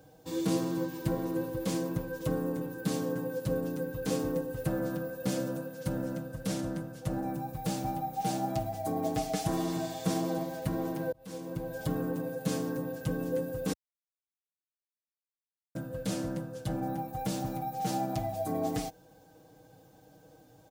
Casual Loop #1
A calm piano loop suitable as music for video clips, or anything you like really.